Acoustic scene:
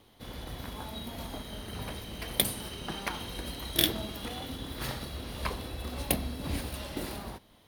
subway station